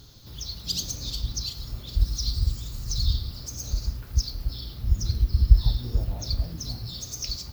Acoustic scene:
park